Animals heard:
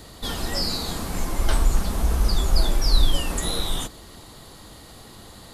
Rufous-collared Sparrow